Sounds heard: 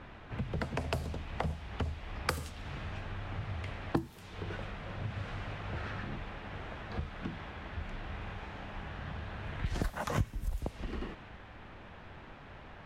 keyboard typing